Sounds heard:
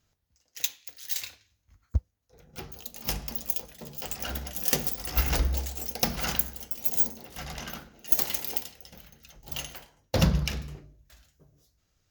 door open close, keychain